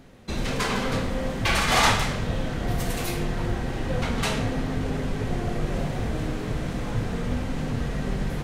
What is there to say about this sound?
The ambiance recorded inside Starbucks coffee around Silom are in Bangkok, Thailand. Not crowded. Soft background music.
Recorded with a cheap omni-directional condenser microphone.